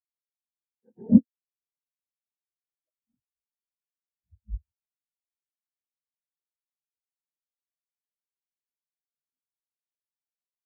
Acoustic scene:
kitchen